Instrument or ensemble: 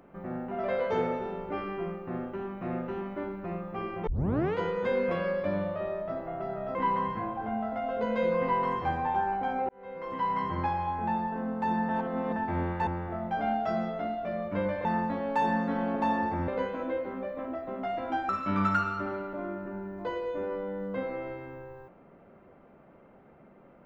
solo piano